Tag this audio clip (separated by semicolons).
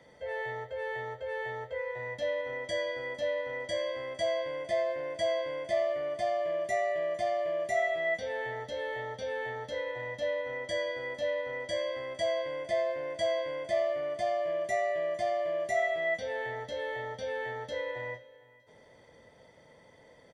ambiance; Fast; fun; instruments; jam; Keys; Piano; sample; Simple